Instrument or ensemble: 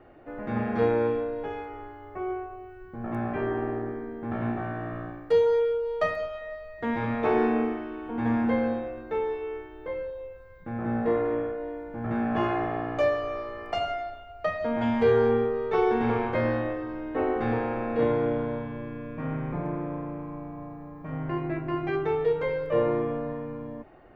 solo piano